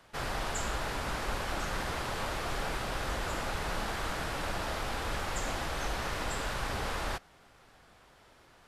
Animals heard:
Rufous-capped Warbler